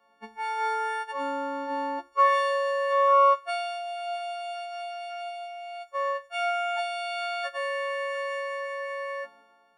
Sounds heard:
wind instrument and woodwind instrument, musical instrument, music